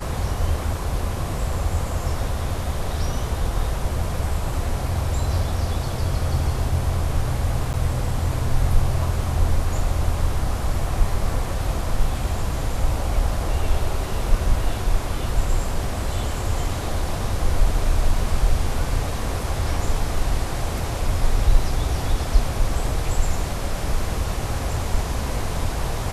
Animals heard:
American Goldfinch, Black-capped Chickadee